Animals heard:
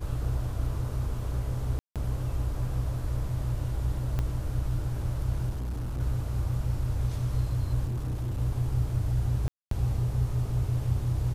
Black-throated Green Warbler